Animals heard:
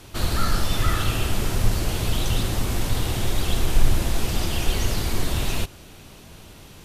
American Crow, Chestnut-sided Warbler, Red-eyed Vireo, Wood Thrush